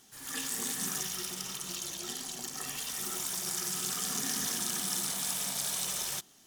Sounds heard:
sink (filling or washing), water tap and faucet, domestic sounds and home sounds